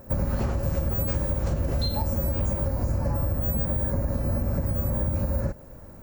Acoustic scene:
bus